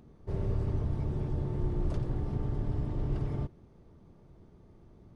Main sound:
bus